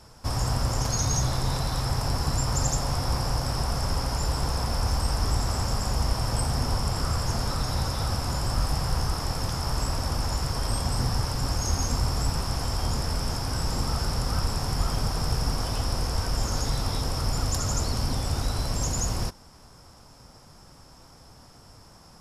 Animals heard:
American Crow, Black-capped Chickadee